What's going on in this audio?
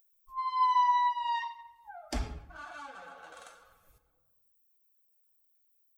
Door creaking 04 with Reverb
close, closing, clunk, creak, creaking, creaky, door, handle, hinge, hinges, lock, open, opening, rusty, shut, slam, slamming, squeak, squeaking, squeaky, wood, wooden